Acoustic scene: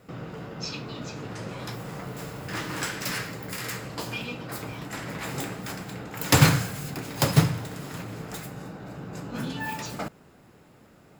elevator